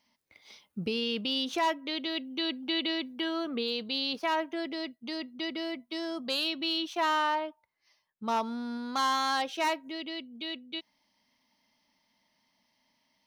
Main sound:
sigh